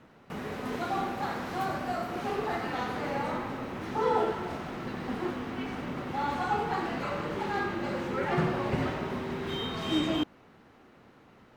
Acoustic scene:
subway station